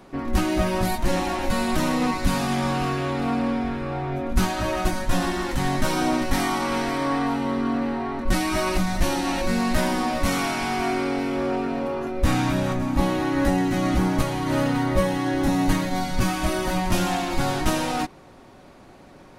12 String Waves
A short melody with chords on a 12 string acoustic guitar.
12, Acoustic, Guitar, String